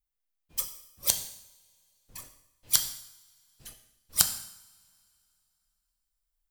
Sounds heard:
scissors, domestic sounds and home sounds